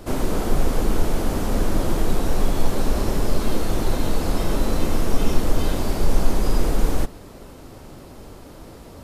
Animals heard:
Red-breasted Nuthatch, Winter Wren